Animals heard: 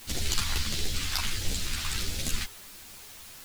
Ovenbird